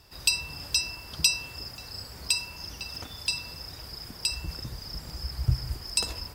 Sound of the cow's bell in the Galician mountains
Cows moving through the countryside shaking and ringing the bells they wear around their necks.
bell, bells, campana, campanilla, cow, ring, vaca, vacas